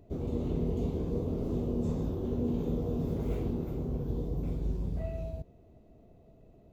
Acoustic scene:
elevator